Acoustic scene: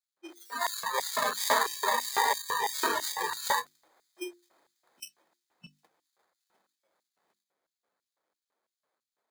restroom